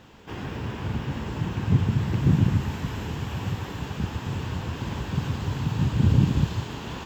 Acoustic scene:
residential area